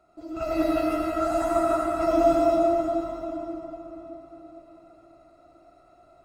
THE REAL VIRUS 11 - VOCOLOOPY - E5
A rhythmic loop with vocal synth artifacts. All done on my Virus TI. Sequencing done within Cubase 5, audio editing within Wavelab 6.
multisample, loop, vocoded, vocal